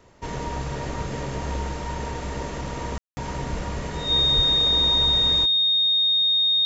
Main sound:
fan